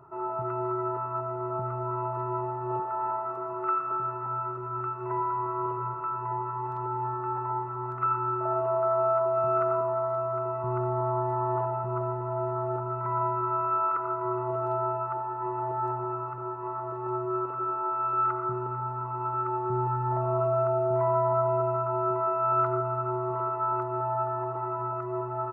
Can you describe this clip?
Stumbling, you find a clearing. There is a key on the ground near a smoldering fire. There is a path to the West...
ambient, atmosphere, cinematic, delicate, emotional, lonely, mysterious, piano, relaxing, rhodes